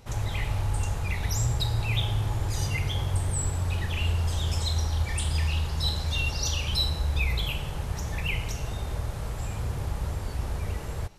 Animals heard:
Gray Catbird